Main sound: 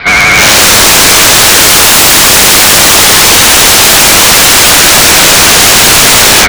pump